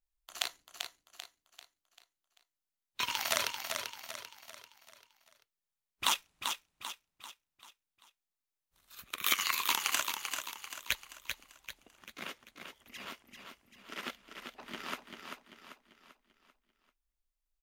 Eat an apple
Eating an apple. Really clean sounds.